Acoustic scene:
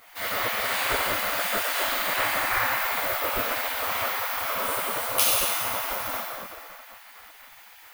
elevator